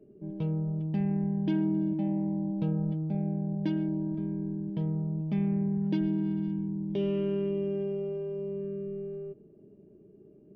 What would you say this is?
Guitar Amateuristic Moody
The only recording ever made of me playing the electric guitar. I'm a drummer ;).
amateur, amateuristic, ambient, atmosphere, atmospheric, dark, echo, electric-guitar, guitar, melancholic, melancholy, mood, moody, music, piece, playing, recording, reverb